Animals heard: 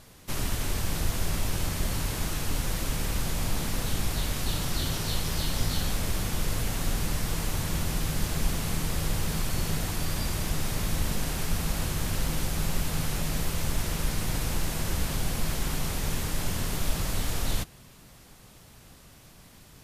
Black-throated Green Warbler, Ovenbird